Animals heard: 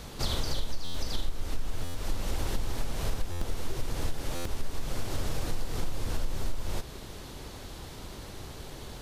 Ovenbird